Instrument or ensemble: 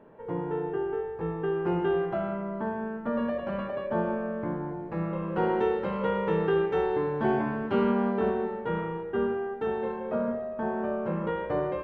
solo piano